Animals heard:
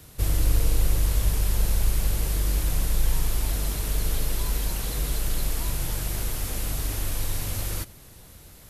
Hawaii Amakihi